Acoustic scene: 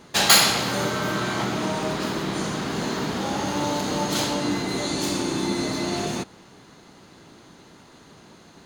restaurant